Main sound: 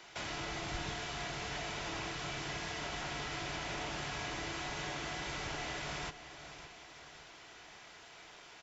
fan